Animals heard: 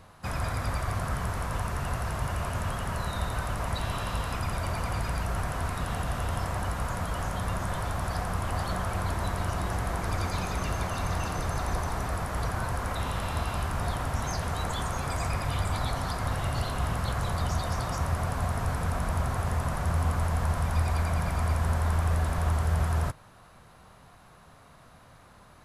American Robin, Bobolink, Red-winged Blackbird, Swamp Sparrow